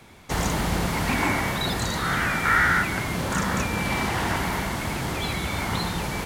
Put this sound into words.
Ambi - Scottish Coast
Ambience
Scottish Coastline
Featuring Scotland's iconic crow population, finches, sparrows, oyster catchers, and the relaxing sound of the tide.
ambient, field-recording, water, sea, nature, coastal, birds, scottish, oyster-catcher, crow, ambience, atmosphere, coast, relaxing, tide, ocean, caw, seashore, coastline, shore, crows, beach, waves, calm, wave, scotland, bird